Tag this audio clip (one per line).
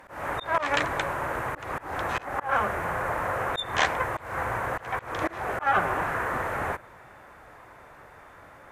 field-recording
hydrophone